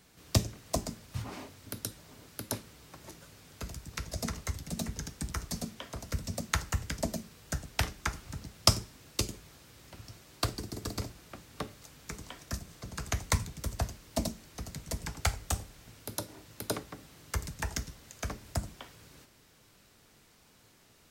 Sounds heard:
keyboard typing